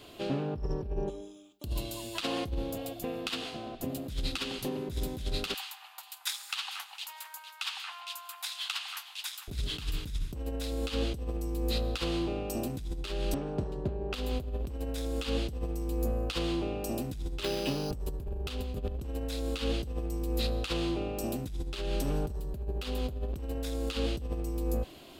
Stars and Fields prod by flames360
this is a beat i made with some melodies i found from here ! enjoy .
guitar, music, instrumental, melody, song